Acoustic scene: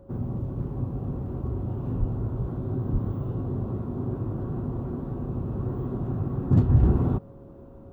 car